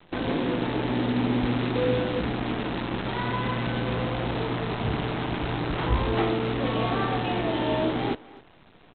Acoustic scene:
cafe